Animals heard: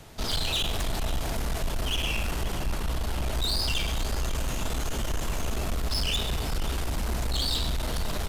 Black-and-white Warbler, Red-eyed Vireo